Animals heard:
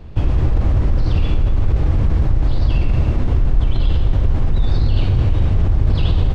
Red-eyed Vireo